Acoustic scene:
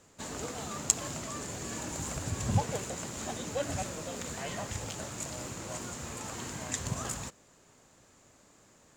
park